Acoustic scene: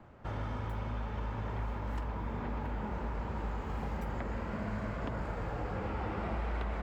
street